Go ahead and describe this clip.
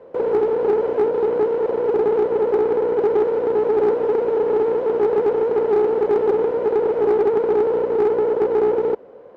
radio circuit bending 1
Noisy sounds recorded from a circuit-bent radio transistor
ciruit-bending, radio